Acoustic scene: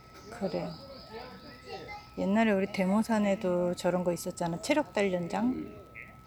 park